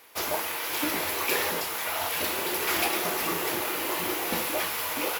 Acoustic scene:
restroom